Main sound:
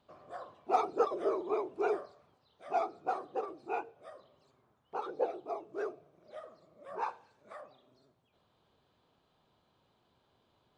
bird chirp